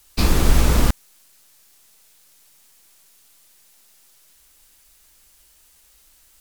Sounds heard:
finger snapping, hands